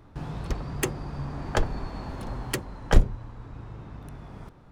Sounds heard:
car, motor vehicle (road), vehicle